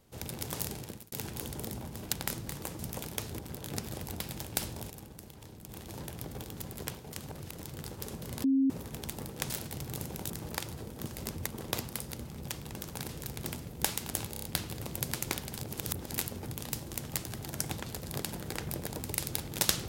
Nuotio luolan suulla / Campfire at the mouth of a cave, burning, flames crackle, some echo of the cave
Nuotio palaa, tulen ritinää ja rätinää. Hieman luolan kaikua.
Paikka/Place: Suomi / Finland / Ahvenanmaa, Askö
Aika/Date: 19.05.1988
Luola, Finnish-Broadcasting-Company, Field-Recording, Tuli, Cave, Tulitikku, Crackle, Nuotio, Cracking, Hum, Suomi, Soundfx, Liekit